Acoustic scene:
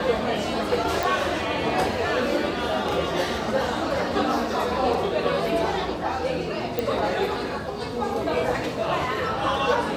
crowded indoor